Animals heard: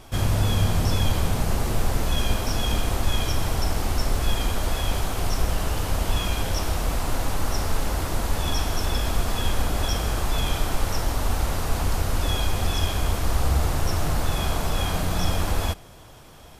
Blue Jay, Red Squirrel